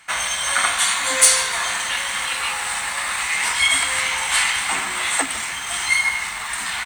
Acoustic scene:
cafe